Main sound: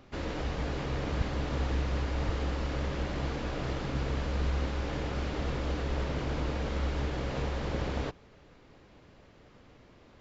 fan